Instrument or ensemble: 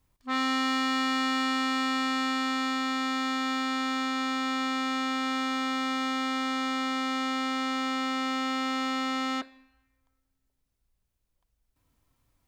accordion